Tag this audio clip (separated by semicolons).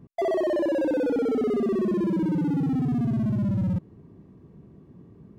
faster; score; bleep; high; computer; high-score; beep; descending; bloop